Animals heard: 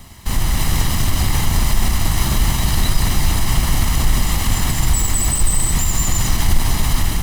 Golden-crowned Kinglet, Yellow-rumped Warbler